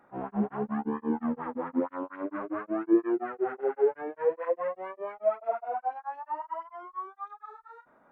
Super processed sounds resembling space vehicles.
vehicle, machine, crazy, space